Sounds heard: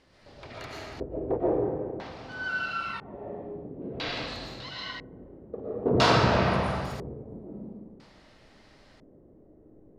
slam, door, domestic sounds and home sounds